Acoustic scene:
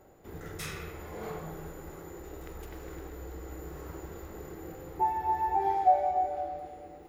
elevator